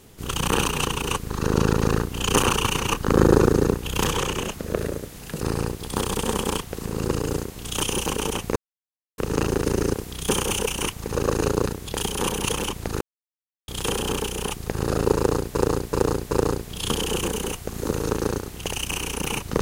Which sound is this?
Cat purring
Cat, Close-up, purring, Stereo